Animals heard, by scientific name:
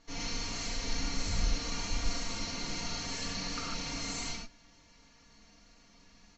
Cicadatra atra